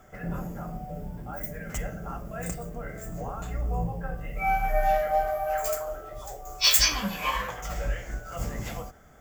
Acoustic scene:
elevator